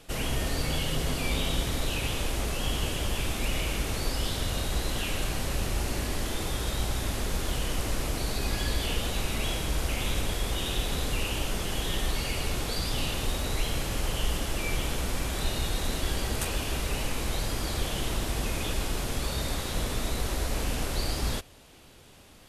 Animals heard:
Eastern Wood-Pewee, unidentified bird